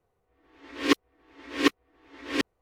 Reverse Trash Can Hit
A reversed and slowed down hit on a trash can.
MTC500-M002-s14, Hit, Trash, Can